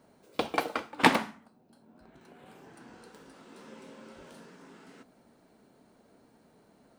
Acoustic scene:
kitchen